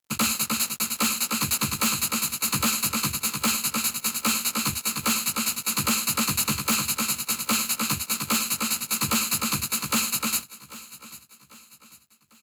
This is a Add-On Loop for "TheDream".If you listen to this it will sound like Start and End has been cut off, but if you Loop this it will work well.I used a lot of echo and Phaser for this one.
148bpm, dance, loop, phase, synth, techno, trance